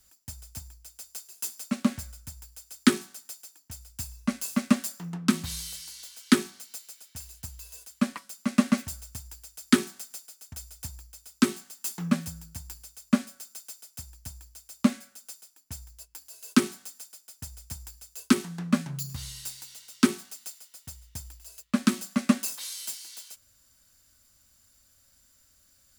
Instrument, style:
drum kit, rock